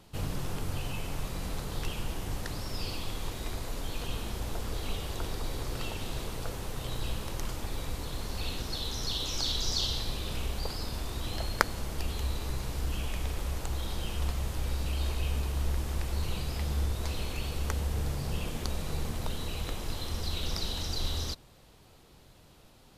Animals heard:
Eastern Wood pewee, Ovenbird, Red-eyed Vireo